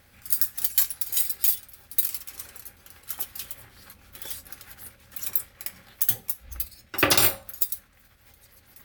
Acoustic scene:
kitchen